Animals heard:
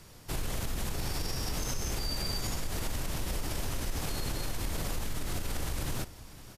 Black-throated Green Warbler